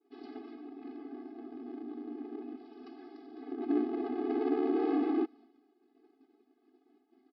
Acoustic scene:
car